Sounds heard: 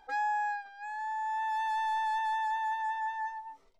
wind instrument and woodwind instrument, musical instrument, music